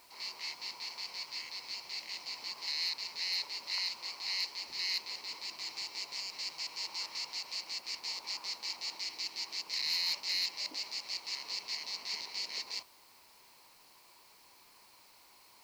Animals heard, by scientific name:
Cicada orni